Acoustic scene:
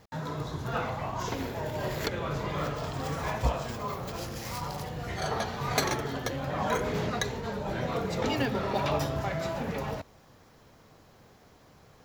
restaurant